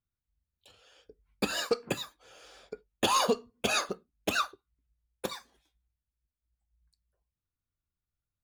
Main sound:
cough